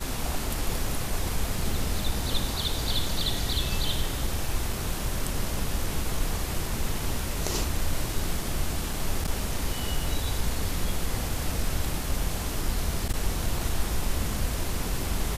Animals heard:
Hermit Thrush, Ovenbird